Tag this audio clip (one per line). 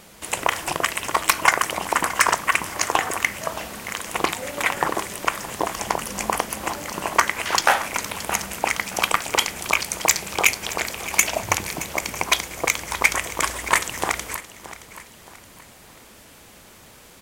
fieldrecording
field-recording